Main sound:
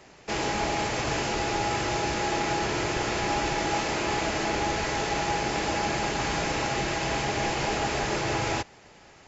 fan